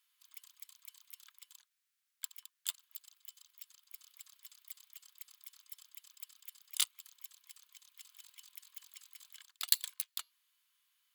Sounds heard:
mechanisms